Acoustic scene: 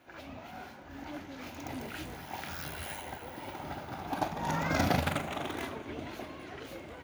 park